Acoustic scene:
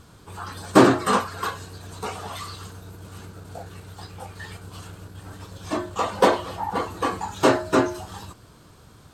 kitchen